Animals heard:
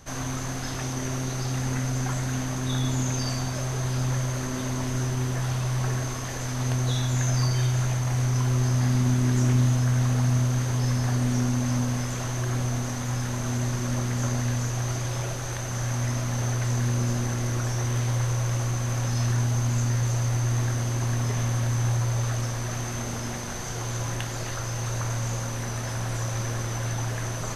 Orange-billed Nightingale-Thrush